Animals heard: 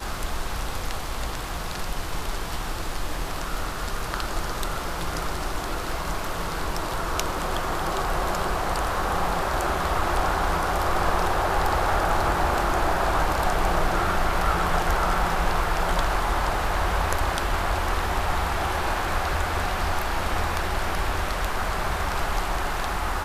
American Crow